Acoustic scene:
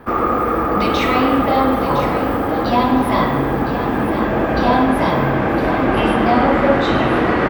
subway station